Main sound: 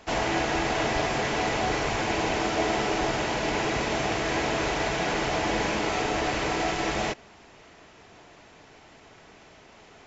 fan